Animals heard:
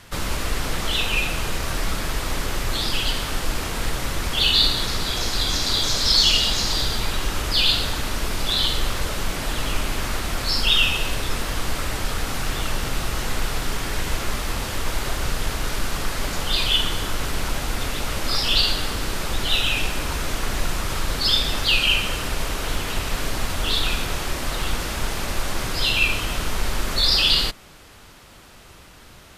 Ovenbird, Red-eyed Vireo